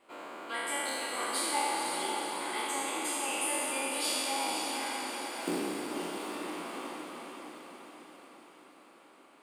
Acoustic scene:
subway